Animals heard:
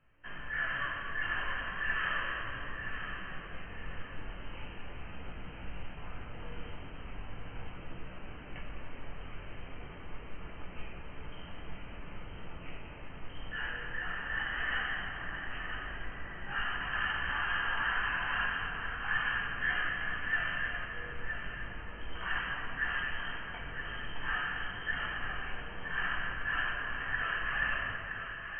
Black-faced Antthrush, Mealy Parrot, Pygmy Antwren